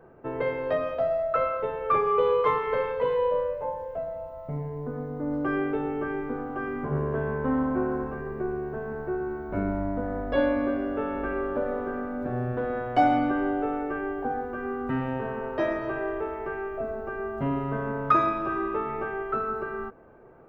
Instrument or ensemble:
solo piano